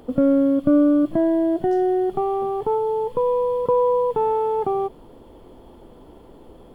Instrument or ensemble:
electric guitar